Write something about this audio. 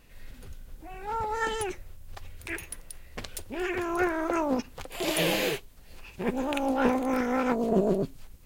angry cat
don't worry she wasn't bothered too much to get this, my two cats just don't always get along very well
cat, growl, hiss, growling, hissing, animal, pet, feline, cats, cat-hissing, pets